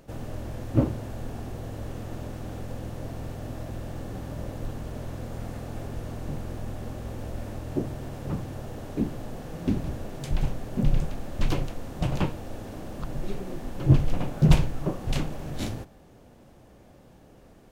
Indoor ambience at my house
homemade, indoor, field-recording, ambience